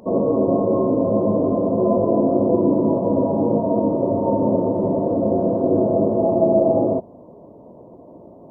Space Sweep 01
This sample is part of the “Space Sweeps” sample pack. It is a 2:30 minutes long space sweeping sound with frequency going from high till lower. Created with the Windchimes Reaktor ensemble from the user library on the Native Instruments website. Afterwards pitch transposition & bending were applied, as well as convolution with airport sounds.